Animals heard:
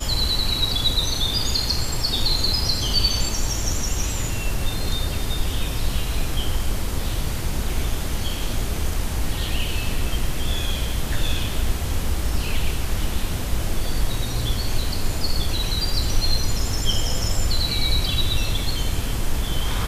Blue Jay, Hermit Thrush, Red-eyed Vireo, Winter Wren